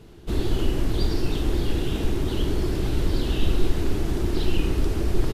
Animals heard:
Red-eyed Vireo